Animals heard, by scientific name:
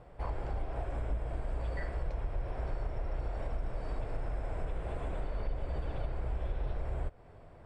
Dendropsophus elegans